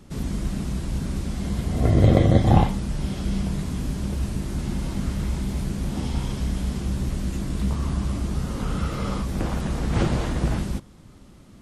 Moving while I sleep. I didn't switch off my Olympus WS-100 so it was recorded.